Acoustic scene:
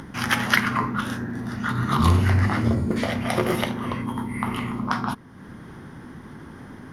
restroom